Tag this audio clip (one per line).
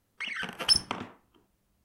bend
bending
board
boards
creak
creakey
creaking
creaky
floor
floorboard
floors
foot
footstep
plank
squeak
squeakey
squeaking
squeaky
step
stepping
timber
walk
walking
wood
wooden